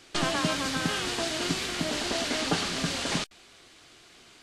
nyc washsquarejazzfountainsnip
Snippet from fountain perspective of ambiance recorded in Washington Square in Manhattan while a saxophonist and a drummer improvise and the fountain hosts strange modern art performers recorded with DS-40 and edited in Wavosaur.
new-york-city, jazz, washington-square